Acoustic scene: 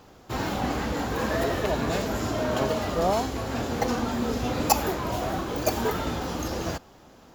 restaurant